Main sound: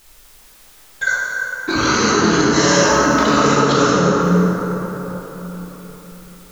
cough